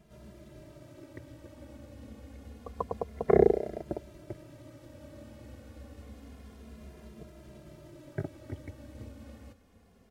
A bubbly gurgle. Writing descriptions for these is hard.
bubble, guts, human, stomach